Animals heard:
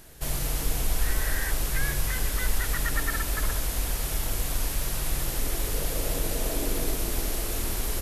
Erckel's Francolin